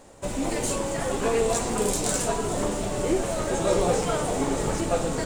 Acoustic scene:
crowded indoor